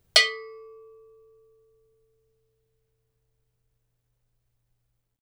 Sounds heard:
bell